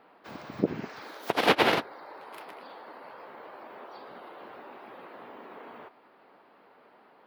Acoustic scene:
residential area